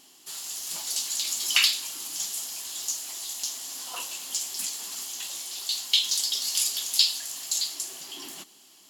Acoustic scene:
restroom